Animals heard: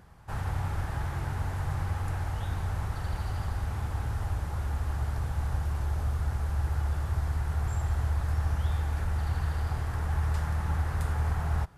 Eastern Towhee, unidentified bird